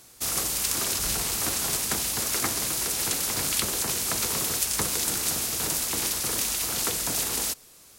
Rainy night in New Orleans
Heavy rain in New Orleans. Recorded 27 April, 2016.
New-Orleans, rain